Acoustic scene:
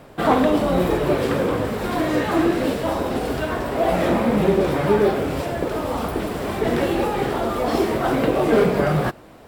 subway station